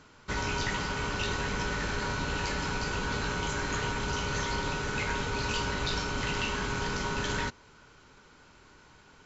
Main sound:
pump